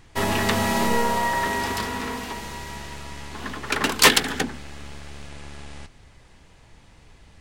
VHS Tape Brand Intro
VHS, Oldschool